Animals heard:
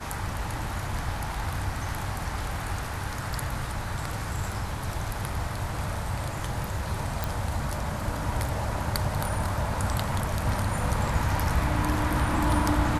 Gray Catbird